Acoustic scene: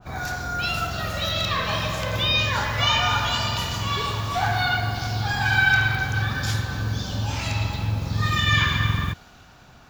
park